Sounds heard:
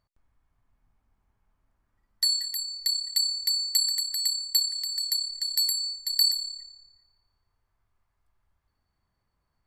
bell